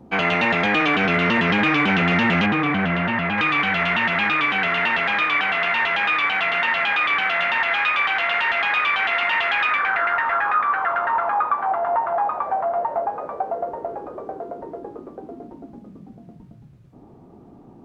Dual VCO's + filters in a fast sequence.